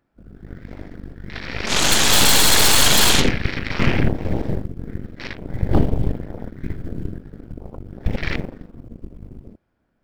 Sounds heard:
wind